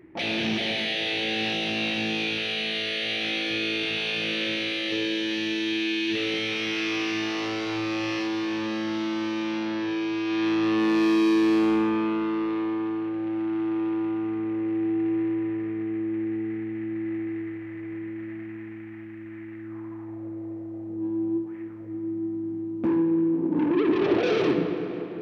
A processed guitar sample I recorded using a Stratocaster with a bit of whammy bar abuse at the end. Could be used as an intro or perhaps better as an outro. Ripe for more extreme processing.
heavy, music